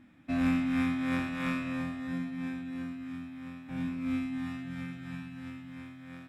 C3 Laughing Texture Bass
Recorded with Volca FM and Microbrute, processed with DOD G10 rackmount, Digitech RP80 and Ableton
ambient, bass, pad, sample, soundscape, space